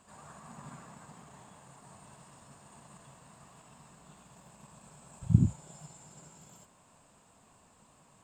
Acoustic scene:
park